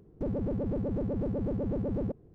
SCIAlrm 8 bit ufo
8-bit similar sounds generated on Pro Tools from a sawtooth wave signal modulated with some plug-ins
scifi, alarm, spaceship, alert